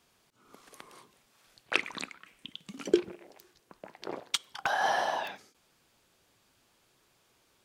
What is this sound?
Drinking a beer recorded on DAT (Tascam DAP-1) with a Sennheiser ME66 by G de Courtivron.